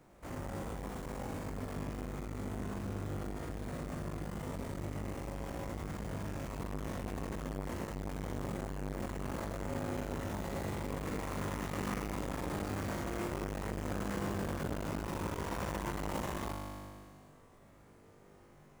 Calle 72 con 5ta - Vehiculos y voces
Grabación en la Calle 72 Kr 5ta Bogotá-Colombia
Sonidos de vehículos, transporte público y voces de peatones a las 07:16 a.m.
Field recording from Calle 72 Kr 5ta Bogotá - Colombia
Vehicles, public transport and pedestrians at 07:16 a.m
bogota, bus, field-recording, peatones, public-transport, voice